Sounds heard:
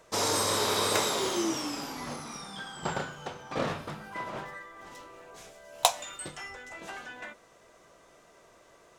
footsteps, light switch, phone ringing, vacuum cleaner